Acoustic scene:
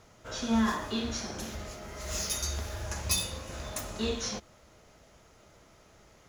elevator